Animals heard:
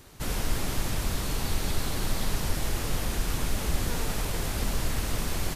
Yellow-rumped Warbler